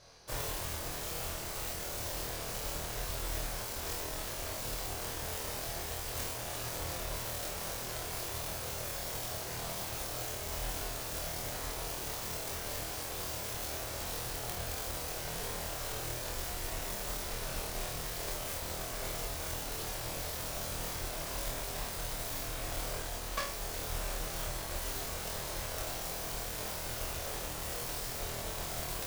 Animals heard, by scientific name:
Boana faber